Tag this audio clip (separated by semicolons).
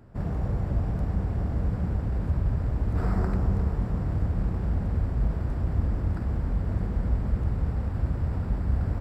abandoned; animal; slaughter; slaughterhouse